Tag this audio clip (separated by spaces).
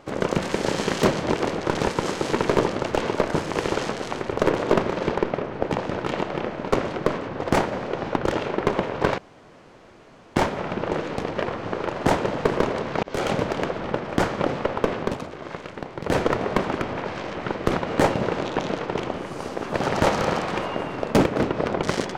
gun sfx bombardment fireworks New-Year loud saluting